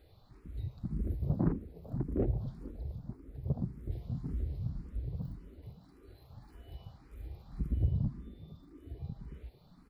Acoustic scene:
residential area